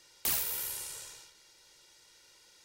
another laser gun shot
weapon, space, gun, 8bit, aliens